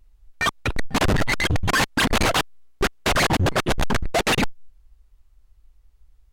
HMMM Narf
circuit-bent, coleco, core, experimental, glitch, just-plain-mental, murderbreak, rythmic-distortion